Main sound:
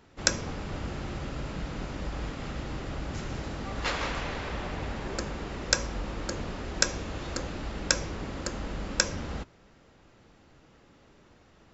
valve